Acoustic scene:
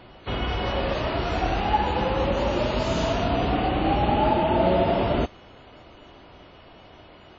subway station